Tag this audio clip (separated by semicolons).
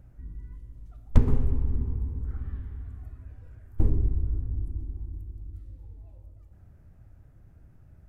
bang; echo; spooky